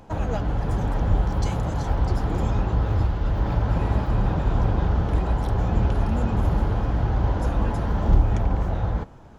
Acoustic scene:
car